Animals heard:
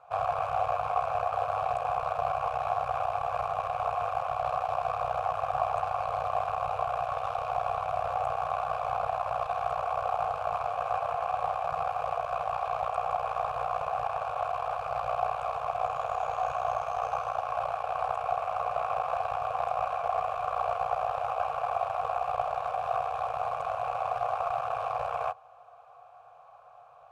Downy Woodpecker